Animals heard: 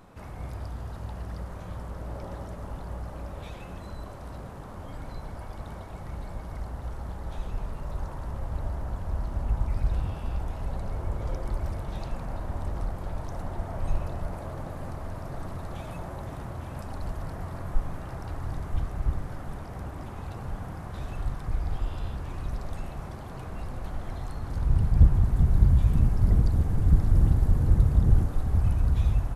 Common Grackle, Killdeer, Red-winged Blackbird, White-breasted Nuthatch